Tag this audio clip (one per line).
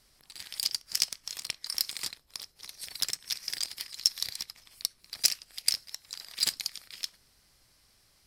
grinding
texture
synthetic
material
plastic
shaking